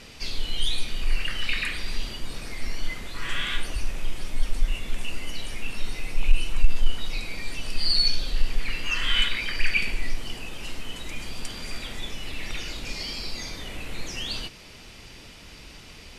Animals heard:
Apapane, Hawaii Creeper, Omao